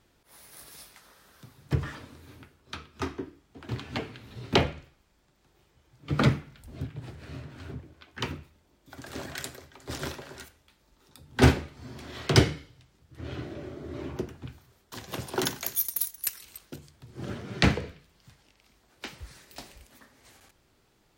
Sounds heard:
keychain, wardrobe drawer open close